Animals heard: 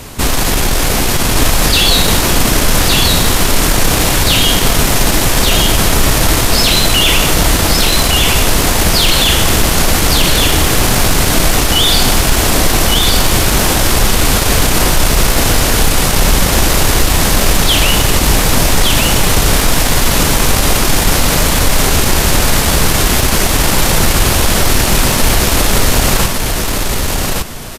Blue-headed Vireo